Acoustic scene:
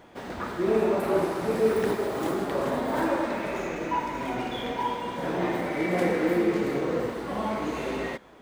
subway station